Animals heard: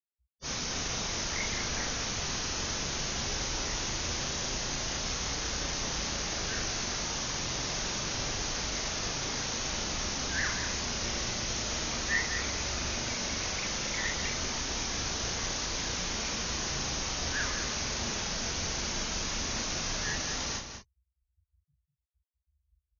Eurasian Skylark, House Finch